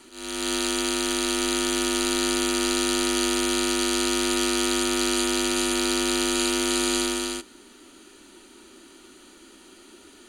Static, Stylophone, A
Raw audio of amplified static produced from an electronic stylophone synthesizer. The recorder was approximately 5cm away from the stylophone's speaker.
An example of how you might credit is by putting this in the description/credits:
The sound was recorded using a "H4n Pro Zoom recorder" on 2nd November 2017.
static, buzz, electric, buzzing, hum, stylophone